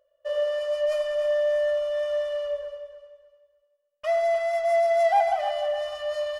Native American Style flute in A
It has been a while sense I've posted anything so I thought I would share A Bit of A. This is a Native American Style cedar flute in the key of A. It will loop pretty good. Hope you like it, Ed
Acoustic, ethnic, instrument, native, Native-American-flute, solo, wind, wood, wood-wind